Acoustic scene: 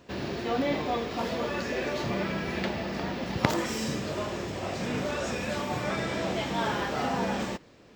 cafe